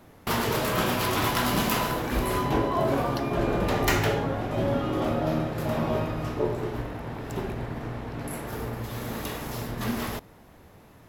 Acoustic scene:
cafe